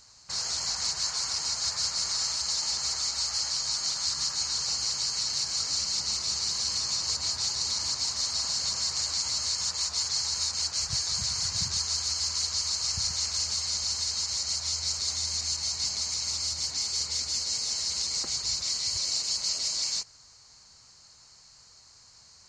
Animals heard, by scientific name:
Cicada orni